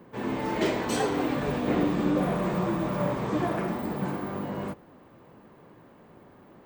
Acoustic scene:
cafe